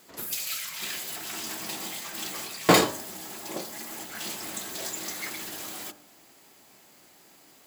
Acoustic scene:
kitchen